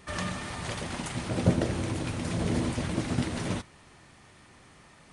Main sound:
car